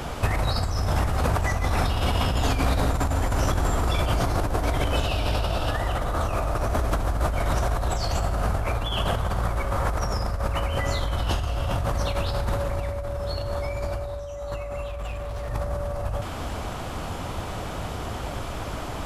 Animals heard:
Baltimore Oriole, Gray Catbird, Red-winged Blackbird